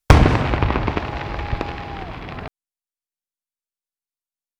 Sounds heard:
cheering, fireworks, explosion, human group actions